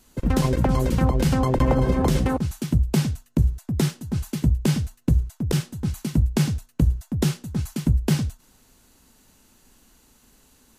bomm boom
beat, hip, hop, rap, RB, sample, song, souldancediskostreet